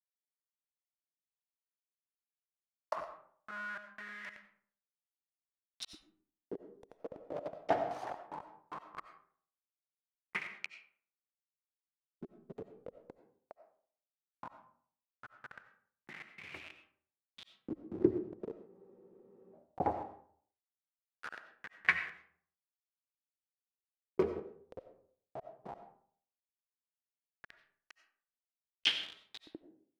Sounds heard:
footsteps, light switch, wardrobe drawer open close